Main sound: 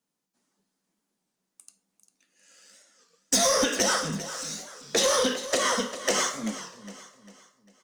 cough